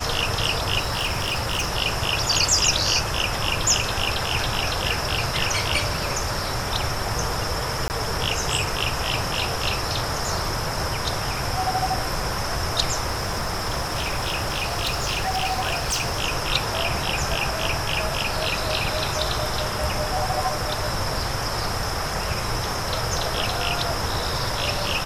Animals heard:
African Goshawk, Tropical Boubou, Yellow-breasted Apalis